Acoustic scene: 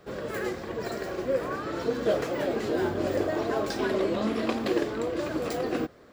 park